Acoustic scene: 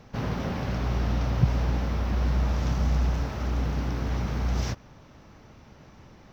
residential area